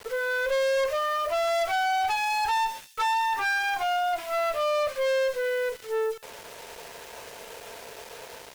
Flute - A natural minor - bad-timbre-staccato
Part of the Good-sounds dataset of monophonic instrumental sounds.
instrument::flute
note::A
good-sounds-id::7205
mode::natural minor
Intentionally played as an example of bad-timbre-staccato
neumann-U87, good-sounds, flute, Anatural, minor, scale